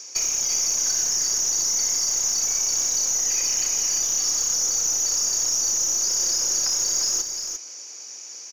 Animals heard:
Black-faced Antthrush, Buff-breasted Wren, Gray-fronted Dove, Hauxwell's Thrush, unidentified bird